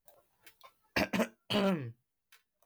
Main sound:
throat clearing